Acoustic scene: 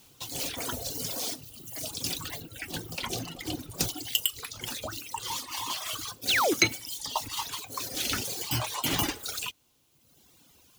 kitchen